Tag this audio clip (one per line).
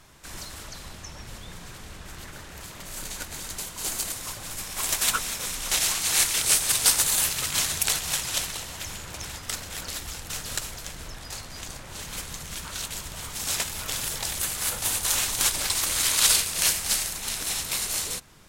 dogs
forrest
jarama
leaf
madrid
river
run
spring
water